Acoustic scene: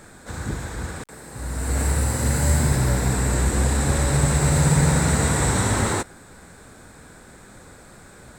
street